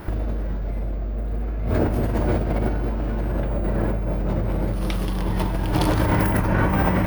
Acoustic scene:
bus